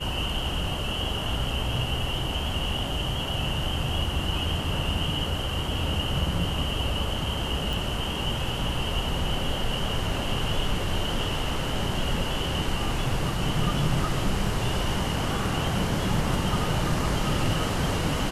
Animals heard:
Canada Goose